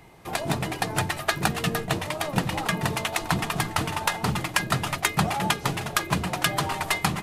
130519 Samba batucada Karneval der Kulturen Berlin
Rehearsal of a Samba School before starting the parade at the Berlin Carnival of Cultures May 2013(Karneval der Kulturen). Different drum sections of the whole bloco, cuicas, snare drums, bass drums, tamborims, shakers, cow bells. The puxador is singing a popular tune from Rio de Janeiro.Zoom H4n